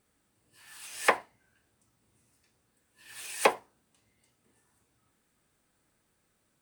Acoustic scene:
kitchen